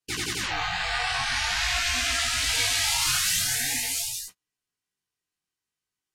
Exhausted laser jingle component